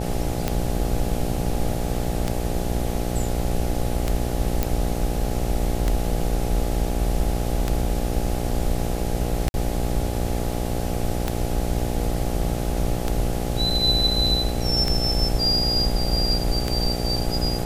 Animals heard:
White-throated Sparrow